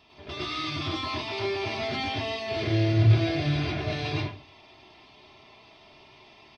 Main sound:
guitar